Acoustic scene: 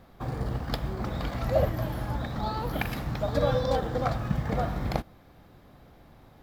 park